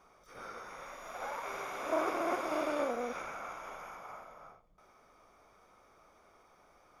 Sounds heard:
breathing, respiratory sounds